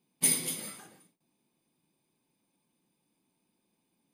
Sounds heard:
bell